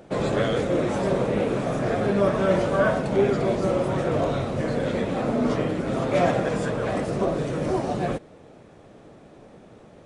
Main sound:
speech